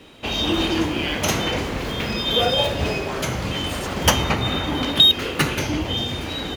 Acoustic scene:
subway station